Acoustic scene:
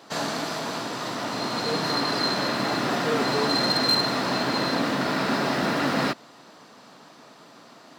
street